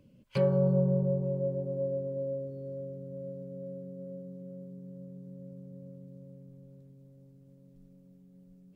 Psaltery Sounds
This is a mono recording of a Psaltery. This was recorded as-found with no tuning or cleaning done to the instrument. It is a series of single tones followed by two note chords. Dissonant and full of texture.
long-release, strings, pasltery, classical, chords, medieval, instrument